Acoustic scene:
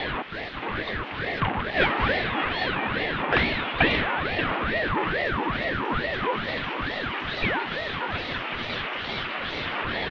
kitchen